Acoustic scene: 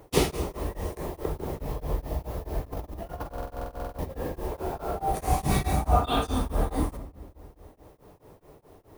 elevator